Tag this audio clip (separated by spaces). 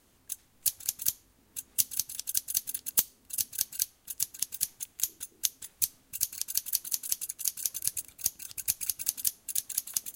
barber hairdresser sharpening shearing